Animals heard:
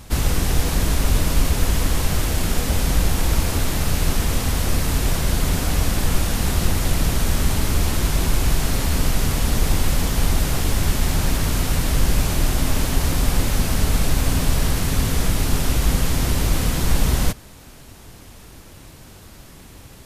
Black-throated Green Warbler